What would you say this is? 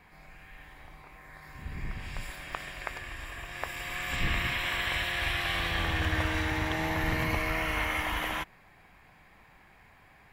snowmobiles pass by nearish2
snowmobiles pass by nearish
snowmobiles, pass, by